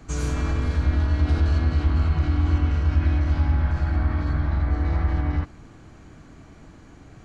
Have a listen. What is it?
Em Pentatonic Pads 80bpm
Chords in E minor played on two virtual Cinematic pads in Music Maker. Sounds good with drum and bass loops at 80bpm.
80bpm, E-minor, ambiance, ambient, atmosphere, dreamy, electronic, ethereal, key-of-E-minor, loopmusic, mood, music, pad, sample, smooth, soundscape, synth